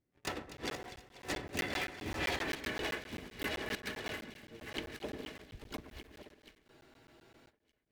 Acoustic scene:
kitchen